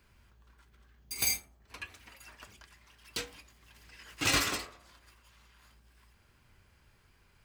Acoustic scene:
kitchen